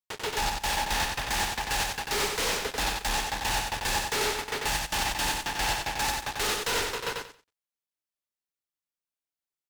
STEAM DRUM LOOP
cumbia, loop, bpm, percussive, moombahton, drum, melody, steam, 112